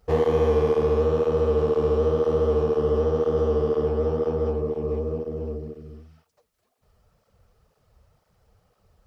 Baritone eb2 v127
The third of the series of saxophone samples. The format is ready to use in sampletank but obviously can be imported to other samplers. The collection includes multiple articulations for a realistic performance.
baritone-sax, jazz, sampled-instruments, sax, saxophone, vst, woodwind